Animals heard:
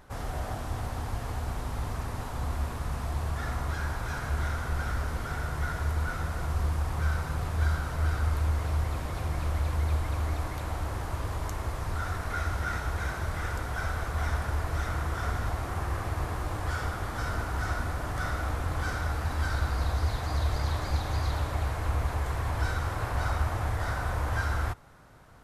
American Crow, Ovenbird